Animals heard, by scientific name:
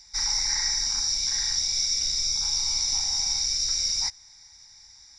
Boana albopunctata